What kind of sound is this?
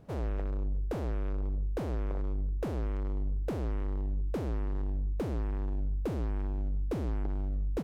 A set of 64 distorted kicks with gradually lowered equalizer frequency. Even harder distorted than the previous set. The kick is only generated with SonicCharge MicroTonic. Good for oldskool hardstyle, nustyle hardstyle, jumpstyle and hardcore.
dark, distortion, eq, gabber, hard, hardcore, hardstyle, jumpstyle, kicks, nustyle, phatt